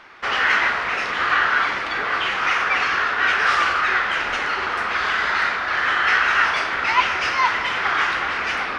ptaki w parku im. S. Staszica w Łodzi 21.09.2018
21.09.2018: birds in Moniuszko Park in Łódź. recorder zoom h1
field-recording, Poland, city, ambience, birds, street